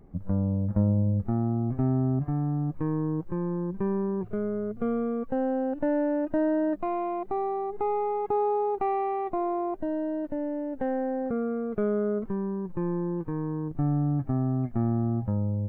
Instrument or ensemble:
electric guitar